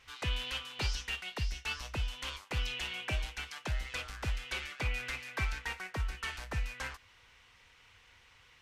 TR LOOP - 0503
goa goa-trance goatrance loop psy psy-trance psytrance trance